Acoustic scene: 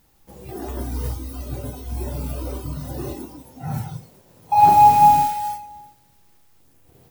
elevator